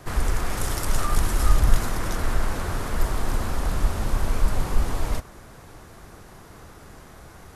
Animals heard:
Common Raven